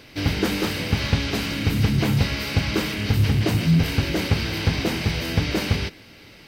Metal Band Jam 6 Midtempo Hardcore
2 electric guitarists and one drummer jam metal and hardcore.
Recorded with Sony TCD D10 PRO II & 2 x Sennheiser MD21U.
heavy, guitars, drums, band, electric, metal, rock, punk, instrumental, drum, guitar, hardcore, jam